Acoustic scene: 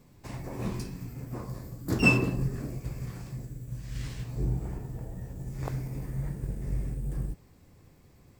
elevator